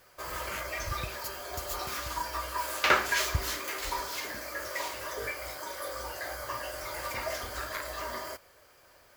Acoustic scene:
restroom